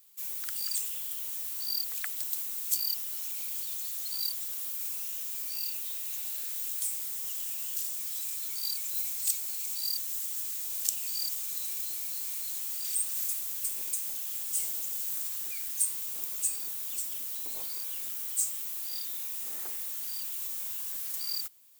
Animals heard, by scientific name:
Gryllus assimilis